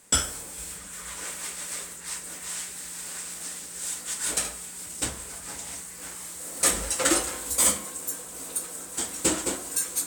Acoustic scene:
kitchen